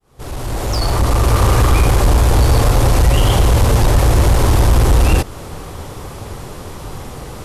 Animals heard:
Gray Catbird, Great Crested Flycatcher